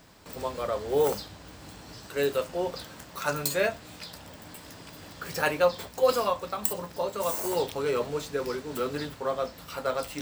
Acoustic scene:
restaurant